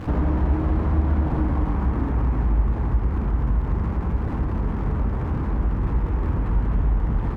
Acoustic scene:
residential area